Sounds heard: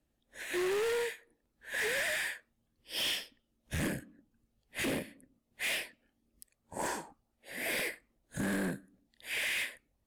hiss